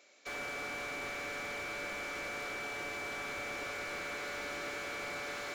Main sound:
pump